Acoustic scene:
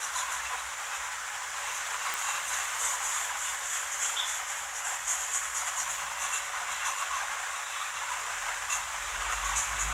restroom